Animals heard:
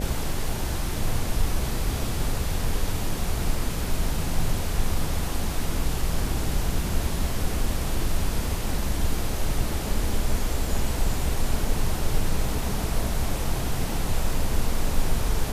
Blackburnian Warbler